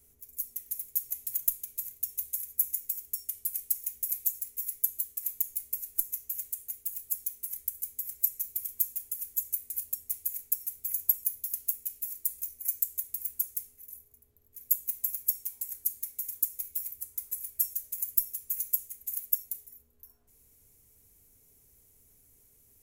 Keys in a key ring used to make samba rhythm.
Recorded with Zoom H5n